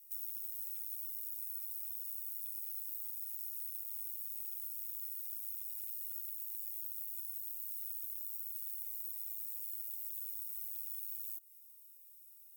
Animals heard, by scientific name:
Roeseliana roeselii